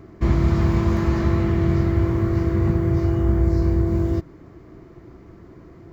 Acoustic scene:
bus